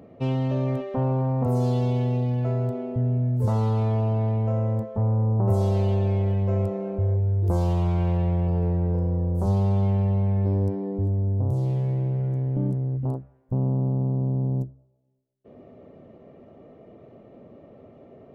FakeRhodes pop (Cmajor-120bpm)
rhodes, piano, loop, keys, keybord, pop, 120bpm, loopable